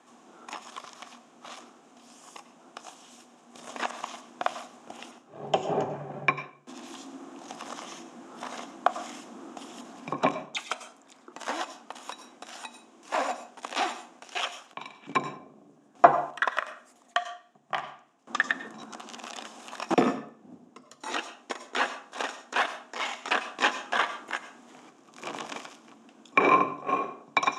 PBJ Morphagene Reel
Created and formatted for use in the Make Noise Morphagene by Walker Farrell